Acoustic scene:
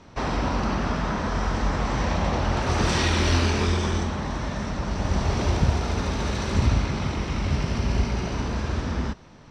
residential area